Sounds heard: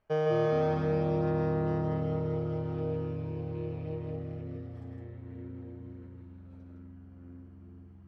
wind instrument and woodwind instrument, musical instrument, music